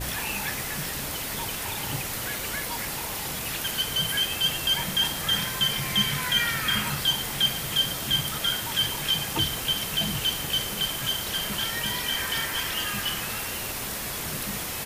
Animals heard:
Nubian Woodpecker